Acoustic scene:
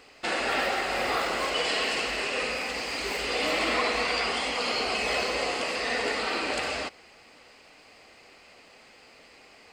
subway station